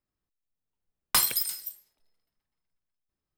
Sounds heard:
shatter, glass